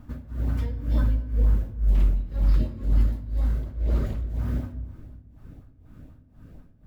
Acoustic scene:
bus